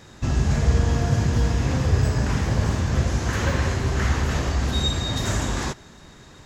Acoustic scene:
subway station